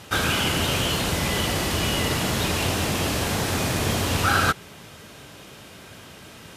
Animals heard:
American Crow, Great Crested Flycatcher, Hermit Thrush